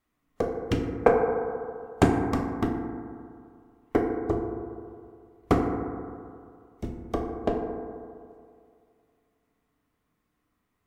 Knocking with palm. Recorded with a Blue Yeti.